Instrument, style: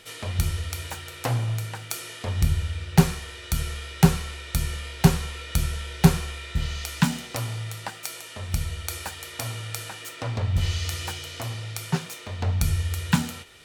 drum kit, latin